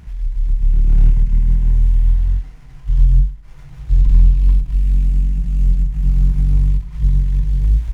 rustle.box-growl 5
recordings of various rustling sounds with a stereo Audio Technica 853A
box, cardboard, low, rustle